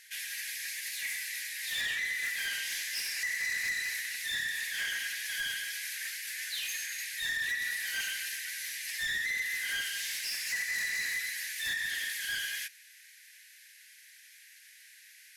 Recorded at the Dallas World Aquarium. This is a recording of three different species of toucans calling together. Red-billed, Keel-billed and Chesnut-mandibled Toucans can all be heard. This has been filtered to remove people talking, but the bird calls are still clear.
field-recording, tropical, exotic, zoo, jungle, toucan, birds, aviary, rainforest